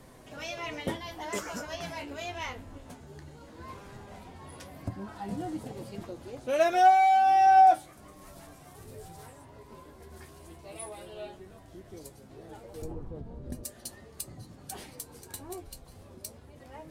grabación de un tianguis (mercado móvil) en méxico. recording of a mexican flea market.
tianguis, flea, mercado, people, gente, calle, market